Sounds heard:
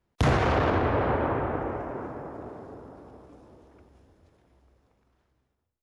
explosion